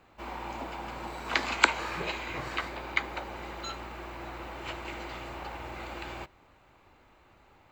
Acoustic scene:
elevator